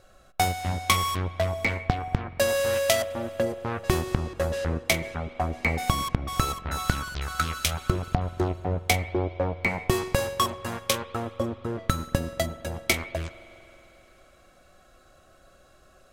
Mediso Vate
60bpm, Gb, mixolydian